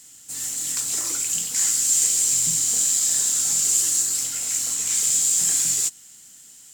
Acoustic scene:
restroom